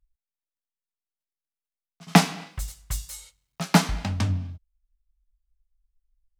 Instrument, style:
drum kit, funk